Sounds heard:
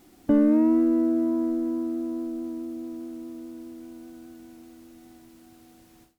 guitar, plucked string instrument, musical instrument, music